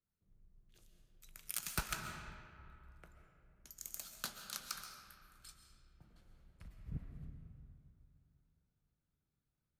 Me standing on broken glass. Useful for broken bones etc.
crunching, Glass, broken, cracking